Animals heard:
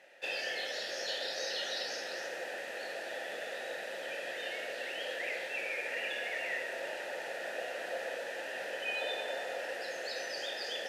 Common Yellowthroat, Eastern Wood pewee, Indigo Bunting, Ovenbird, Rose-breasted Grosbeak, Wood Thrush